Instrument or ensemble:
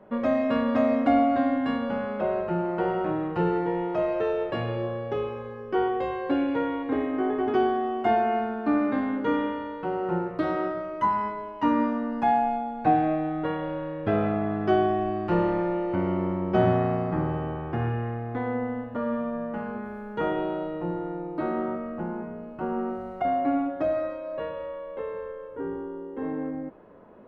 solo piano